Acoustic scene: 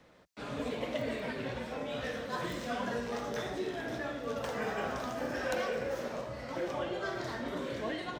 restaurant